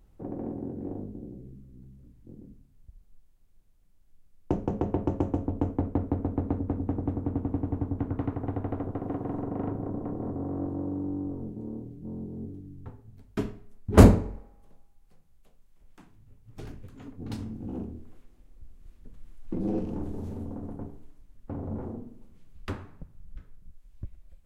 Not well oiled door